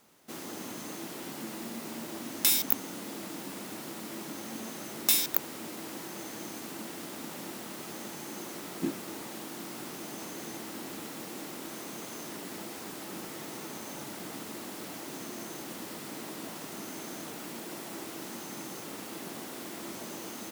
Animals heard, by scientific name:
Isophya modestior